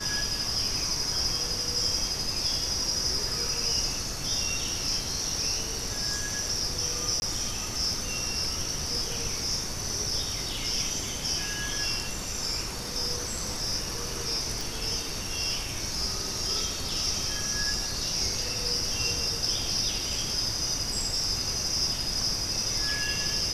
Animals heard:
Black-billed Thrush, Buff-throated Saltator, Striped Cuckoo, Thrush-like Wren, Undulated Tinamou, White-winged Becard